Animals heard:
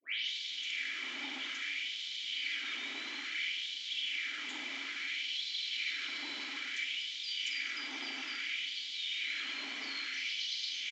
Black-throated Blue Warbler, Eastern Wood pewee, Pine Warbler, Yellow-rumped Warbler